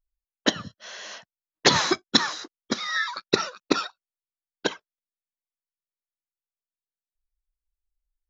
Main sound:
cough